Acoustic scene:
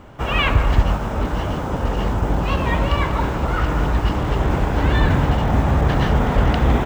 residential area